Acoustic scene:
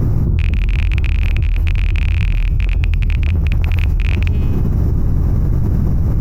car